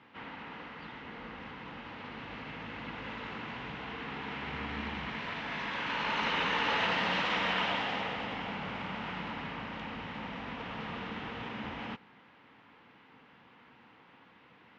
Sound of cars in the city.
Cars, Movement, Sound